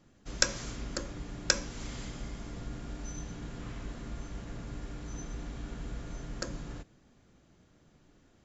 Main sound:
valve